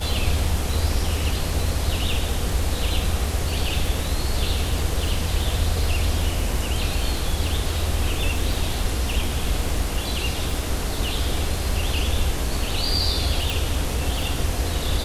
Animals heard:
Eastern Wood-Pewee, Red-eyed Vireo